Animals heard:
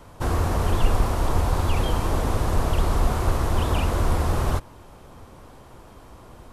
Red-eyed Vireo